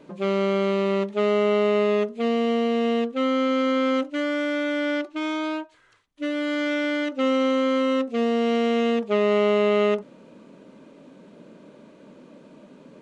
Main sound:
saxophone